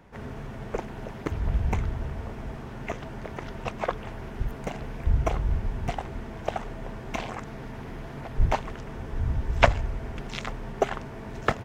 Something like walking in deep mud, could be used as a sound effect in a game or something
something